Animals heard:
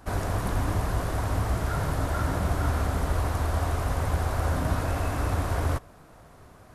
American Crow